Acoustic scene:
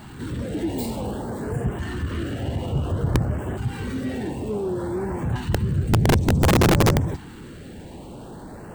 residential area